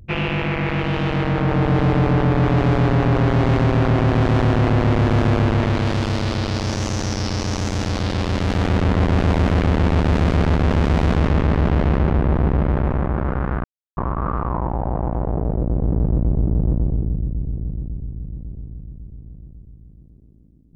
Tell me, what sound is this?
A drone sound i created using a DSI Mopho, recorded in Logic.